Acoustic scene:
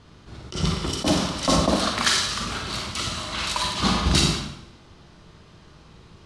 kitchen